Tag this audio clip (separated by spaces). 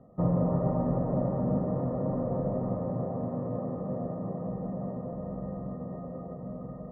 ambient pad multisample artificial smooth dreamy drone soundscape evolving